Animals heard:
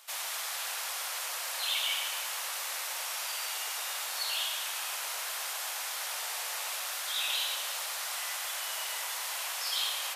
Hermit Thrush, Red-eyed Vireo